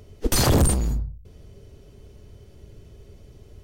anime punch
A cartoonish punch inspired by JoJo's Bizarre Adventure.
damage, anime, punch, cartoon, impact